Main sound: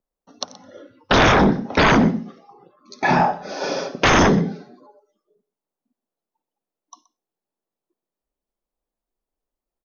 throat clearing